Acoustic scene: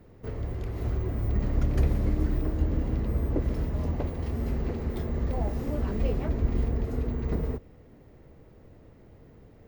bus